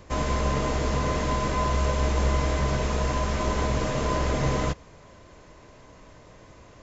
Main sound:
fan